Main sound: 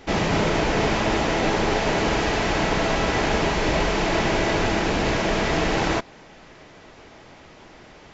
fan